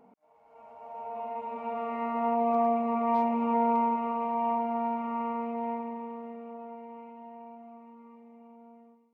oboe sequence 6
oboe processed sample remix